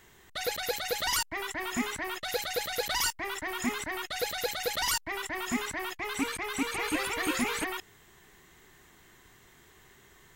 A Clever Cartoon Sound.
strings, cartoon